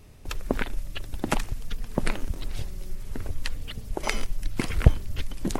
live recording of walking on a creaking, wood floor
field-recording, floor, footsteps, walk, wood